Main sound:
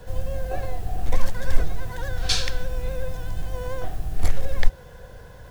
mosquito